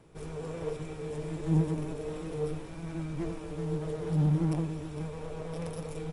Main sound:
insect buzz